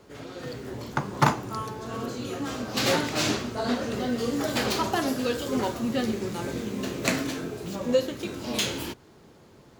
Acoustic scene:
restaurant